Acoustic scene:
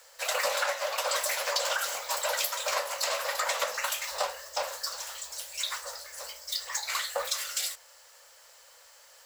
kitchen